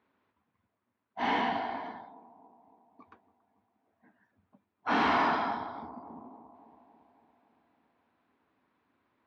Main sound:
sigh